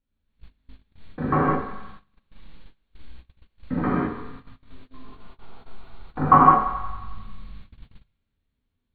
Tabletop clock ticking at various speds, slowed down
A bog standard, small, plastic tabletop Prim clock, made in Czechoslovakia in the '70s or '80s maybe.
- original
- quarter (24 kHz)
- eighth (12 kHz)
- tenth (9600 Hz)
clock, slowed